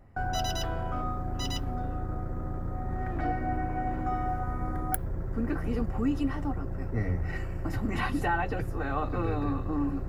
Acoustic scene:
car